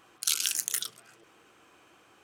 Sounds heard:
chewing and mastication, crushing